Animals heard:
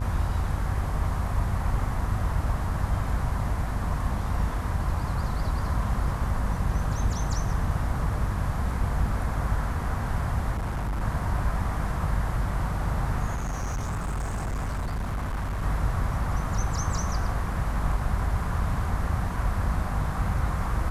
Blue-winged Warbler, Yellow Warbler